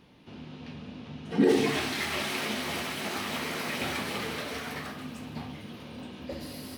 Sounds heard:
running water, toilet flushing